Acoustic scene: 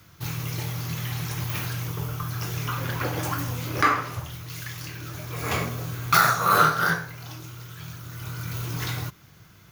restroom